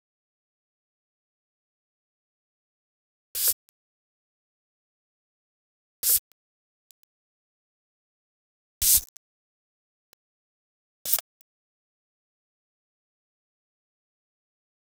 Several variations of a spray bottle squirting out mist.